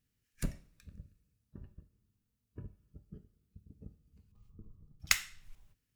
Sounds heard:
fire